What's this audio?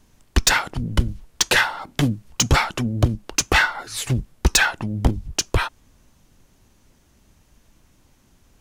Beat umka 4b 120bpm
beat, beatbox, bfj2, dare-19, loop